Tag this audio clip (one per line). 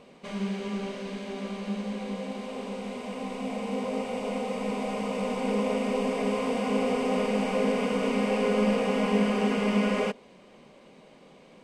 floating
ambiance
atmospheric